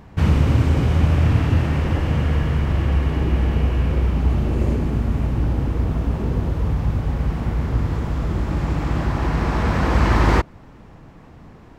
Distant Machinery, Plane Interupts, Followed by Cars, Special Guest Sea Gulls!
Starts off with a recording of distant machinery, but a plane comes along and interupts this, followed by a line of cars, plus the grand feature of Scarborough - Seagulls!- Recorded with my Zoom H2 -
machinery, cars, plane, motor